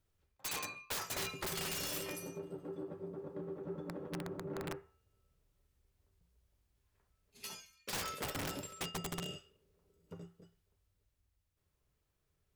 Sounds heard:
shatter, glass